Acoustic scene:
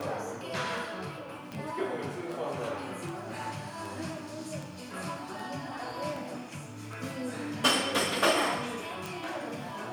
crowded indoor